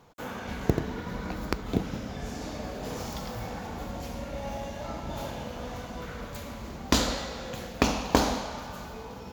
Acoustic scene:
crowded indoor